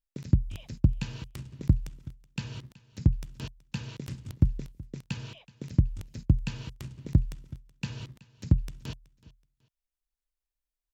Chai Tea Drums
A sputtery drum beat. The hi-hats are from vinyl crackles and mistakes in other recordings, made to sound like the crackles themselves are making the music. 88 beats per minute.
hip-hop, lofi, chops, low, drum